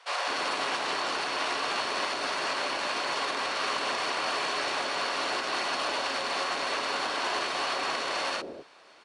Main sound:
power drill